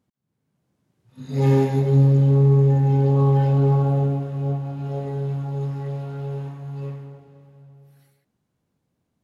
Long Distant Foghorn
A long single foghorn sound, made by blowing into a 10-foot-long PVC pipe in a fairly big, empty room. Sounds surprising like a real foghorn in the distance.